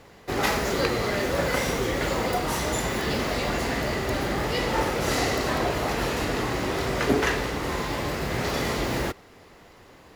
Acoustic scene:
crowded indoor